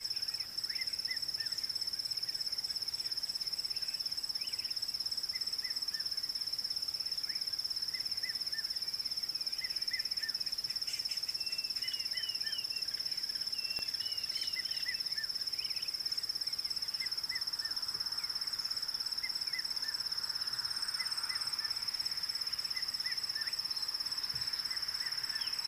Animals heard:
Dideric Cuckoo, Red-chested Cuckoo